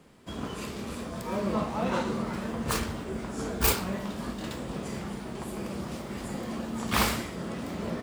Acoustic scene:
crowded indoor